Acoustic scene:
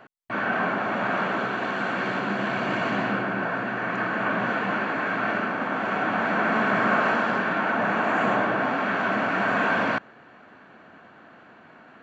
street